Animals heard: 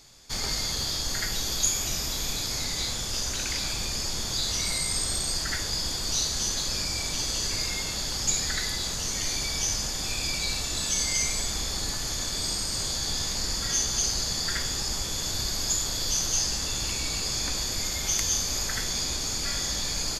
Hauxwell's Thrush, unidentified bird